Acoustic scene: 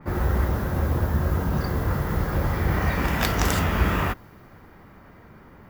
residential area